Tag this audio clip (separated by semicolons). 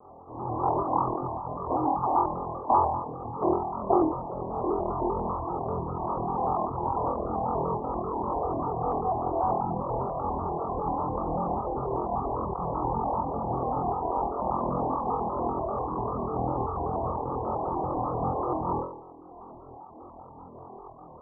Point; Field-Recording; University; Park; Koontz; Elaine